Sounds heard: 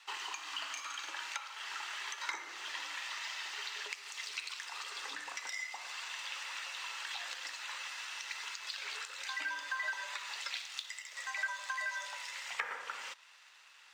cutlery dishes, phone ringing, running water